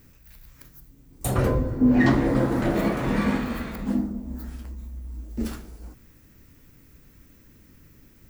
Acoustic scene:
elevator